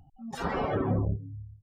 Like the cheerommmm, but longer and not as much contrast. I then removed the unbelievable noise to see what I ended up with. After that, I cut out the parts that sort of sounded cool and these are some of the ones I am willing to let everyone have.
alien, computer-generated, irregularly, short, stab, weird